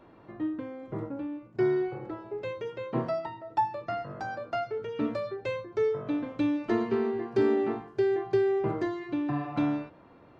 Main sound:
piano